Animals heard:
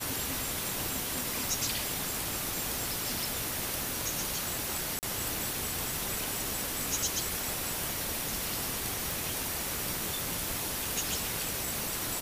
African Gray Flycatcher